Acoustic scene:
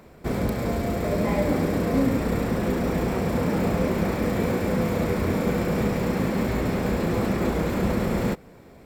subway